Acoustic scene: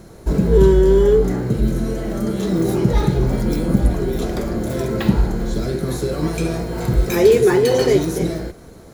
crowded indoor